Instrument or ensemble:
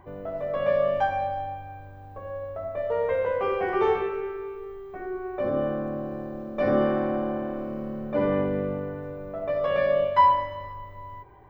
solo piano